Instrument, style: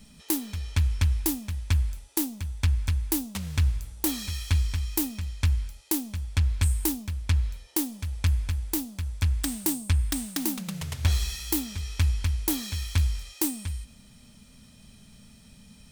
drum kit, rock